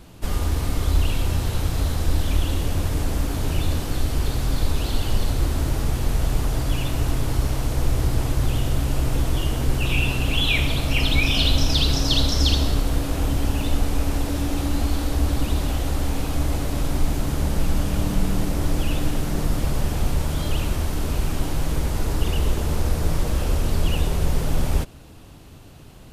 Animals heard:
Ovenbird, Red-eyed Vireo, Scarlet Tanager